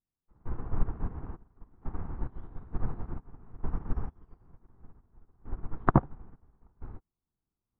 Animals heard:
Black-throated Blue Warbler, Black-throated Green Warbler, Blue-headed Vireo, Golden-crowned Kinglet